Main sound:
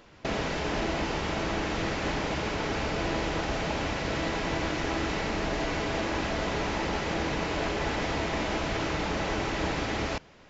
fan